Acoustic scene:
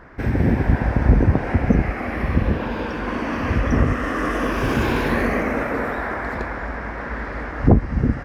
street